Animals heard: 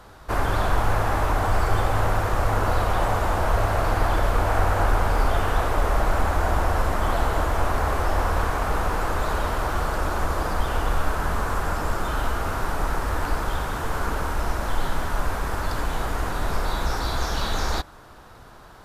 Ovenbird, Red-eyed Vireo